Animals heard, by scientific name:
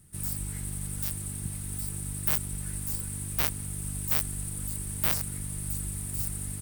Poecilimon veluchianus